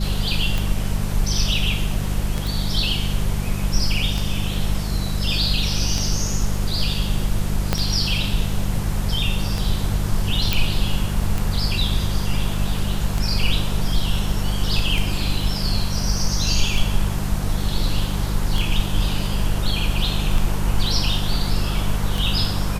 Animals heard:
Black-throated Blue Warbler, Black-throated Green Warbler, Red-eyed Vireo